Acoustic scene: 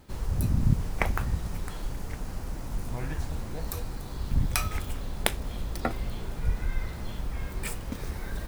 park